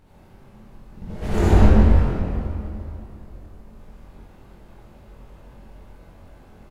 Another sound of jumping into bed